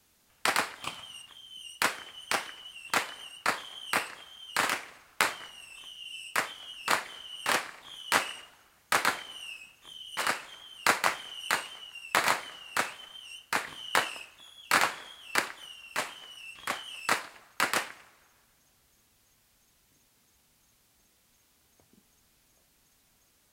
Fireworks recorded with laptop and USB microphone. Bottle rocket battery across the street after the fireworks.